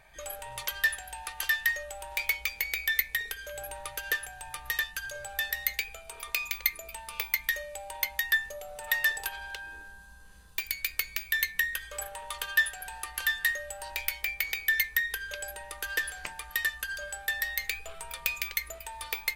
music of musicbox für elise